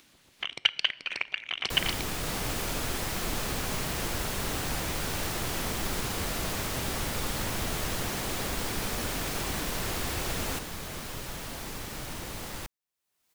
One of several classic Lego star wars sounds that i recreated based on the originals. It was interesting...legos didn't really make the right sounds so I used mega blocks.
block, wars, form, lego, explode, mega, star, crash, build, fall, click